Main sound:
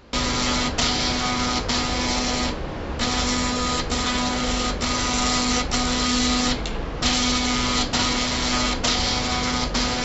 slide rail